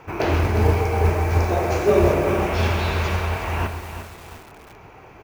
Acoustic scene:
elevator